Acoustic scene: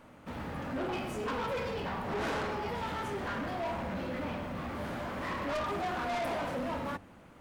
restaurant